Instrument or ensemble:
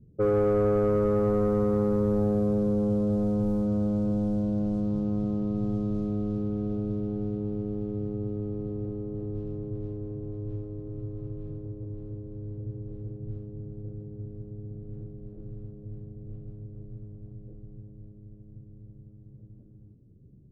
grand piano